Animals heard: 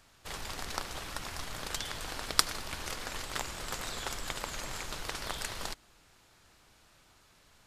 Black-and-white Warbler, Blue-headed Vireo